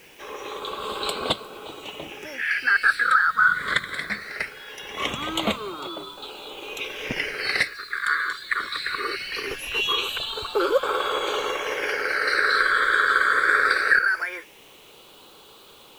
(lawn)mower toy 191210
19.12.2010: about. 20.30. speaking lawn machine toy. Carrefour supermarket in Poznan. Franowo Commercial Center.
field-recording, soundtoy, speaking-toy, supermarket, toy, voice